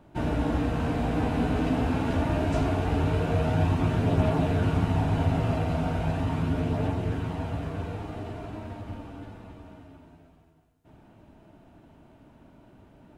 Plane Drone
The drone of a plane above. Generated from the startup fans of a desktop computer.
Modifications to the original sound include phaser, reverb, and a low-end boosted EQ.
generated, plane, drone